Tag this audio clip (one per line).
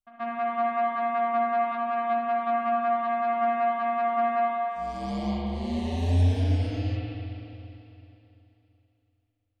recharge
videogame
Halo
energy-shield
recarga
escudo
alarma
alarm
ciencia-ficcion
videojuego
escudo-energia
sci-fi
damage
shield